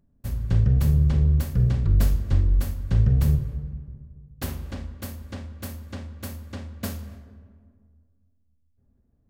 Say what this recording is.
Harambe, The Bush Kangaroostart
An introduction to a jazz song I have been working on. It has a clear drum and double bass part on the start. Made in a program called musescore
Beat, song, Drums, Tom, Jazz, Bass, Guitar